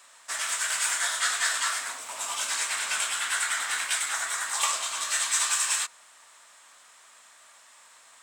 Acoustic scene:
restroom